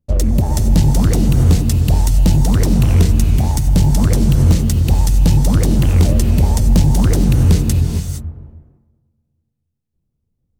DnBbassline160bpm2+beat
Dark, acidic drum & bass bassline variations with beats at 160BPM
dnb, dark, lfo, beat, 160bpm, bassline, acid